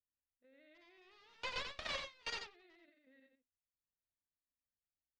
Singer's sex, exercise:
female, scales